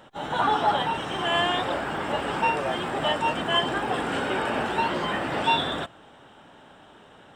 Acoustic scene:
park